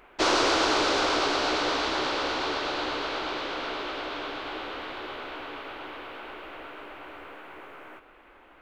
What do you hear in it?
FX Laser house falling 6 128
Falling effect frequently used in electro house genre.